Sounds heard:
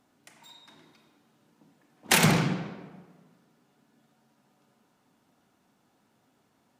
slam, door, domestic sounds and home sounds